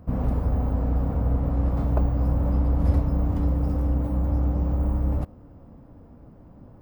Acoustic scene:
bus